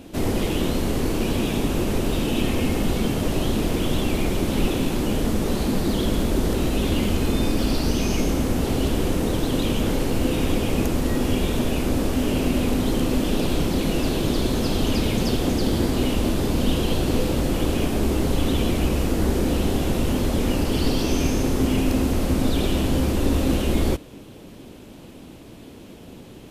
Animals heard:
Black-throated Blue Warbler, Ovenbird, Red-eyed Vireo, Wood Thrush